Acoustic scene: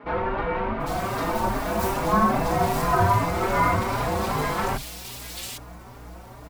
restaurant